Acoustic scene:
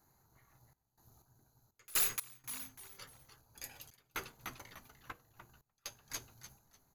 kitchen